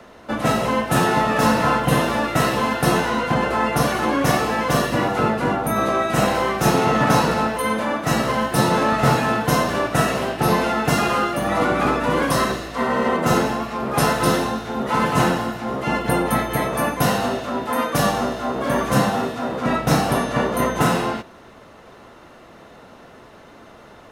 Merry Go Round
Carousel in Griffith Park, Los Angeles, California. Field recording 01/20/2013 using a Sony PCM-D50 with internal microphone and wind screen.